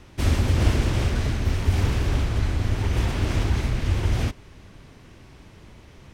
sample pack.
The three samples in this series were recorded simultaneously (from
approximately the same position) with three different standard stereo
microphone arrangements: mid-side (mixed into L-R), X-Y cardioid, and
with a Jecklin disk.
The 5'34" recordings capture a long freight train (with a helicopter
flying overhead) passing approximately 10 feet in front of the
microphones (from left to right) in Berkeley, California (USA) on
September 17, 2006.
This recording was made with a pair of Sennheiser MKH-800
microphones in a mid-side configuration (inside a Rycote blimp).
The "mid" microphone was set to "wide cardioid" and the "side"
was set to "figure-8", with the array connected to a Sound Devices 744T
Mixed into conventional A-B stereo in Logic Pro.
airhorn, diesel, field-recording, freight, helicopter, horn, locomotive, m-s, mid-side, ms, railroad, sennheiser, train